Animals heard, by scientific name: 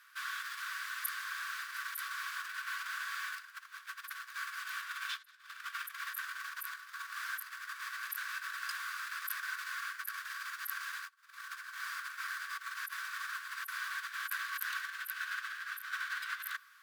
Poecilimon antalyaensis